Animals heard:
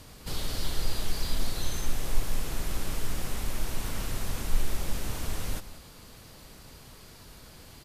Black-throated Green Warbler, Ovenbird